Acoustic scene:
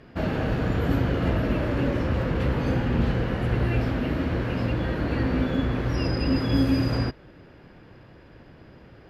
subway station